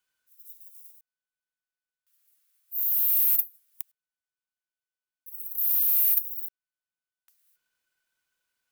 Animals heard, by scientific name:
Poecilimon sanctipauli